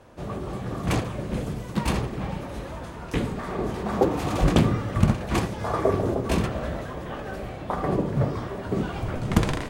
Bowling alley ball return
alley, bowling, bowling-balls